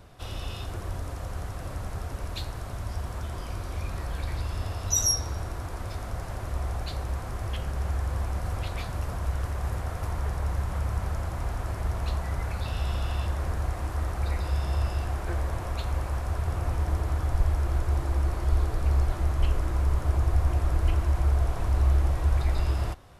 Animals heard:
Red-winged Blackbird